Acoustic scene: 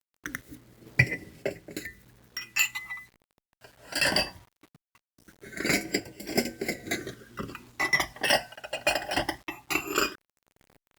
kitchen